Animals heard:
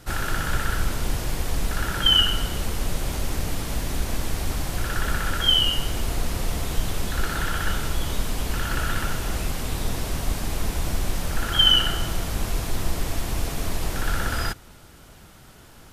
Black-throated Green Warbler, Downy Woodpecker, Hermit Thrush, Purple Finch